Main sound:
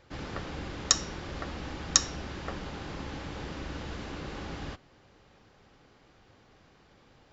valve